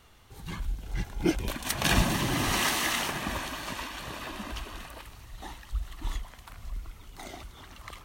Dog bark and splash
A dog barks then lands in the water with a splash